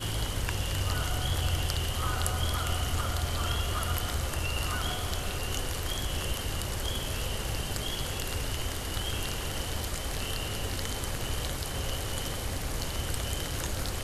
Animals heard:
Canada Goose